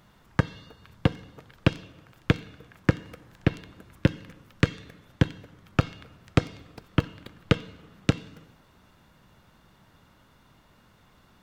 A basketball bouncing on the pavement
Basketball, Outside, Sports